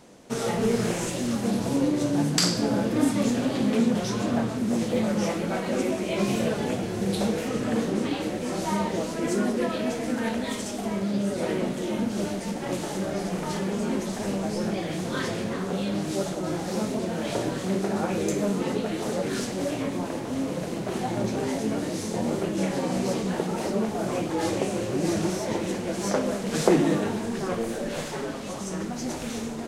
murmurs of people at a painting exhibition. Recorded inside the Thyssen Musem, Madrid. Olympus LS10 internal mics
voice, ambiance, museum, field-recording